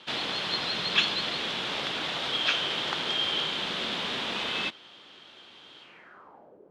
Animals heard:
Blue Jay, Red Squirrel, Yellow-rumped Warbler